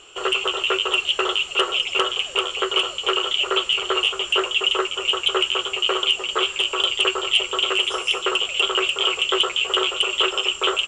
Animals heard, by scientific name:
Boana faber, Dendropsophus minutus, Elachistocleis bicolor, Sphaenorhynchus surdus